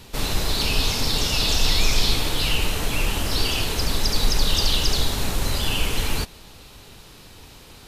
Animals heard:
Ovenbird, Red-eyed Vireo, Scarlet Tanager